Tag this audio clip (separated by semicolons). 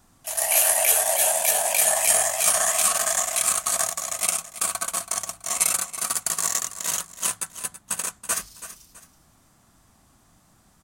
brush; hits; thumps; scrapes; taps; random; objects; variable